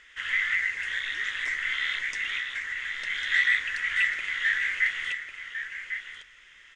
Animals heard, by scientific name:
Boana bischoffi, Leptodactylus latrans, Scinax perereca